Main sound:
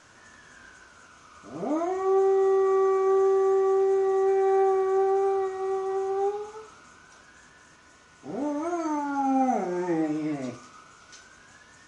doorbell